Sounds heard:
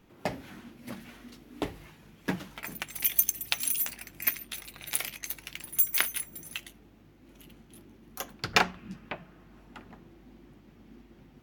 door open close, footsteps, keychain